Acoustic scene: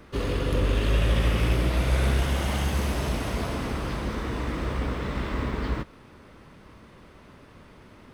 street